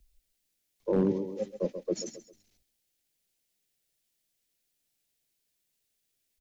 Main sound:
cough